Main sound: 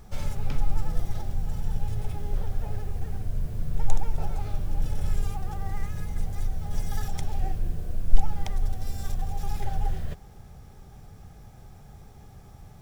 mosquito